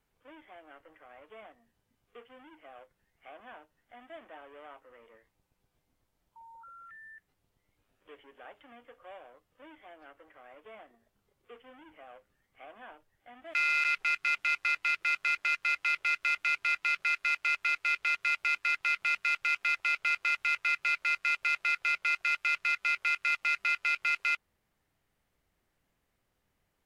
Land line phone sequence starting with dial tone then the infamous "if you'd like to make a call..." followed by the dreaded EENEENEENEENEENEENEEE sound. Recorded with old phone suction cup recorder thing.
dial-tone, land-line, off-the-hook, telephone, us